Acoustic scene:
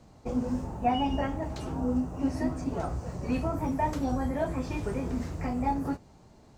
subway